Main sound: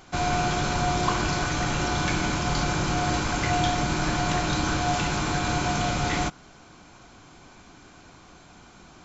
pump